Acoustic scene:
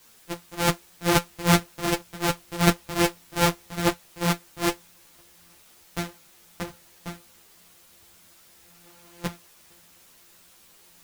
kitchen